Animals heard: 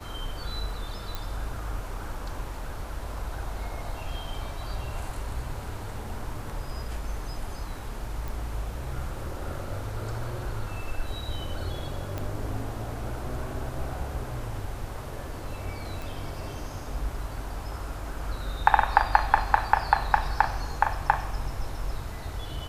American Crow, Black-throated Blue Warbler, Hermit Thrush, Ovenbird, Pine Warbler, Winter Wren, Yellow-bellied Sapsucker